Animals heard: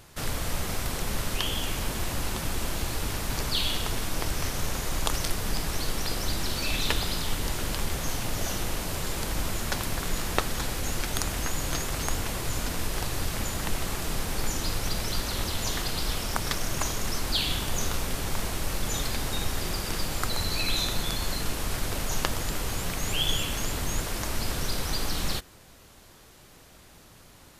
Black-and-white Warbler, Blue-headed Vireo, Northern Parula, Northern Waterthrush, Winter Wren